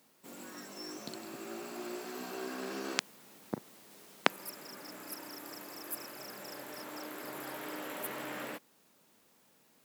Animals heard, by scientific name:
Ducetia japonica